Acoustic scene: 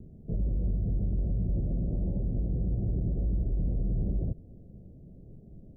car